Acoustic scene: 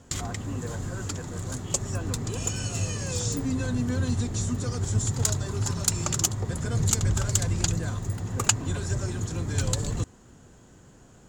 car